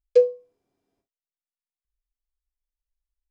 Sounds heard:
cowbell, bell